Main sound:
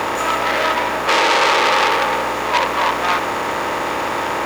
sigh